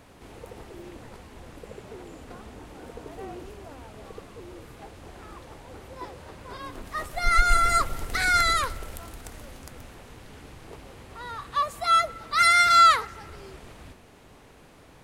park ambient kids birds
A sunday afternoon in a the park close to Palacio de Cristal in Porto. Recorded near the lake in the middle of the birds and kids playing.
birds, conversation, kids, lake, park, screamingvwings, water